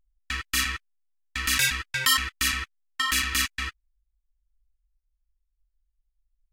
Silly-sounding synth loop.
ableton, live, loop, operator, synth